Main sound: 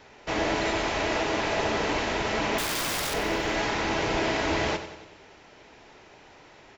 fan